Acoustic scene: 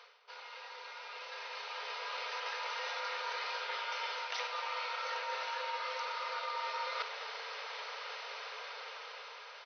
restroom